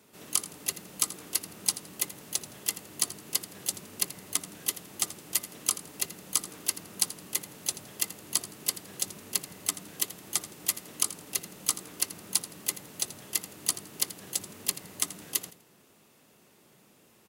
CLOCK TICK 1 minute longloop
Ticking of older table clock. Recorded with Zoom H4n, via Audacity. Normalisation + cut-and-paste loop up until 1 minute. NOTE: another clock is vaguely heard in the background.
clock, clockwork, ticking, tick-tock